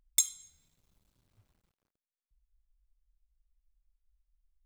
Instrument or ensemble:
triangles